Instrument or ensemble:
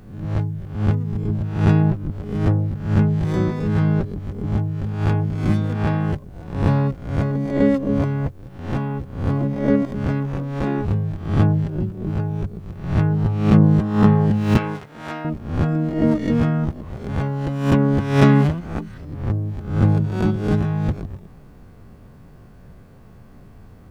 acoustic guitar